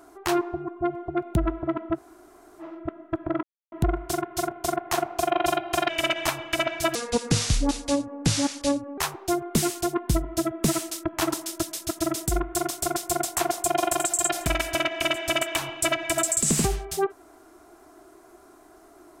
Stepy Loop
a quick demo like hip hop or trip hop